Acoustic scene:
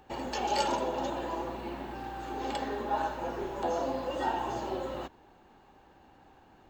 cafe